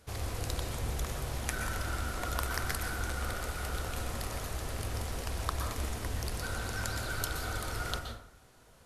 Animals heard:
American Crow, Common Yellowthroat